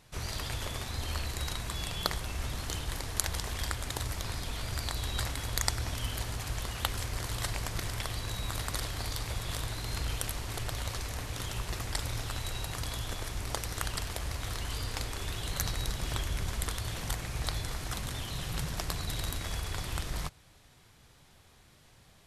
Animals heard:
Black-capped Chickadee, Eastern Wood-Pewee, Red-eyed Vireo